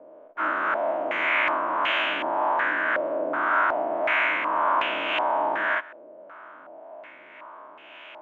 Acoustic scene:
street